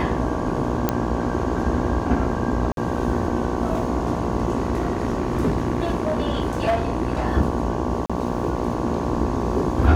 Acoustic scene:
subway